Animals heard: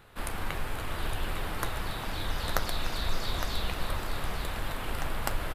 Ovenbird, Red-eyed Vireo